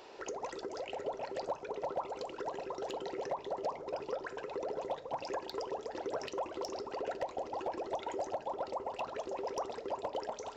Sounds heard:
water